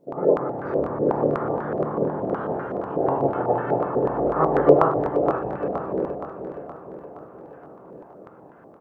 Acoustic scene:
car